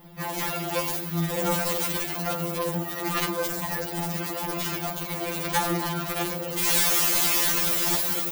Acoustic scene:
restaurant